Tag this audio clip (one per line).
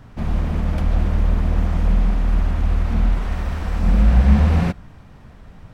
Machine
Machinery
Mechanical
bulldozer
caterpillar